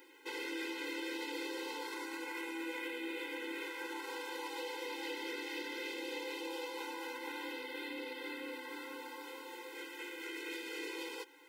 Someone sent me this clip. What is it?
Smooth Strings
Strings and synth, a smooth, bright, full sound, good for background or use as a loop in your composition. This was actually made from the same midi's that I used for Drum Rhythms, recorded at my keyboard and processed through the virtual synth in the daw.
dreamy, background, enigmatic, improvised, uplifting, airy, orchestral, futuristic, movie, vibrant, pad, experimental, instrumental, atmospheric, atmosphere, spacey, synth, ethereal, light, bright, strings, synthesizer, music, ambience, cinematic, warm, film